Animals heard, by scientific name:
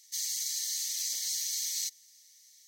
Psaltoda claripennis